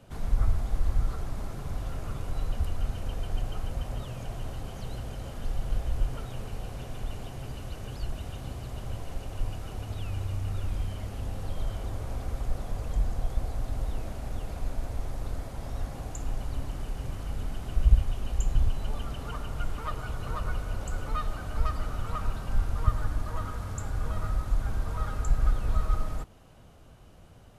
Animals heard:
Canada Goose, Northern Cardinal, Northern Flicker, Tufted Titmouse